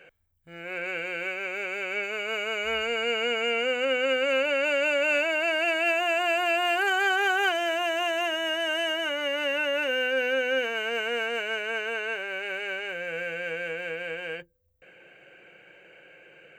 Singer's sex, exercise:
male, scales